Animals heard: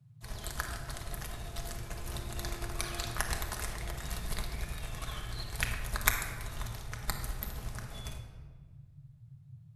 Blue Jay, Blue-headed Vireo, Red-bellied Woodpecker, Wood Thrush